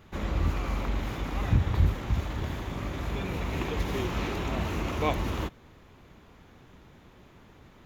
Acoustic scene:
street